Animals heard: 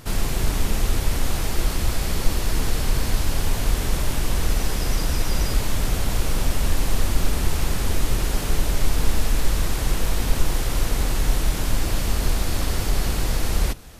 Dark-eyed Junco, Yellow-rumped Warbler